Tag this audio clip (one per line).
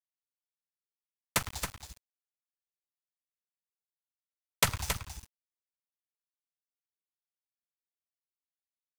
fire
gun
hit
rifle
shot
target
weapon